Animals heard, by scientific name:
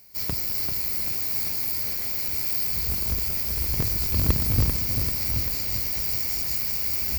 Gampsocleis glabra